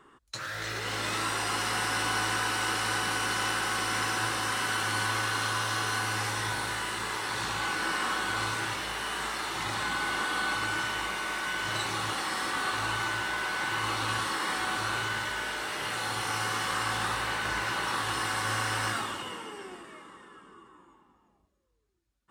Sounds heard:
vacuum cleaner